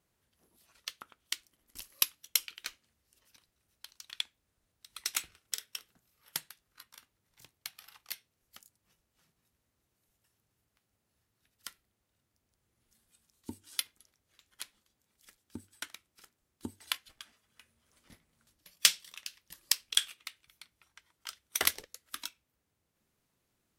white cane 3
I am assembling and Disassembling my white cane. It consists of five little ovens which needs to be put together when I want to use it.
assembling, blind, oven, white-cane